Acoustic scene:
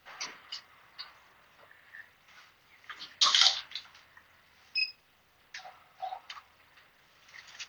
elevator